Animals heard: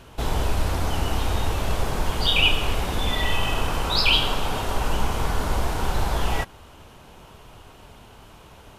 Red-eyed Vireo, Wood Thrush